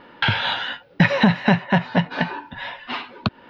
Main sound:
laughter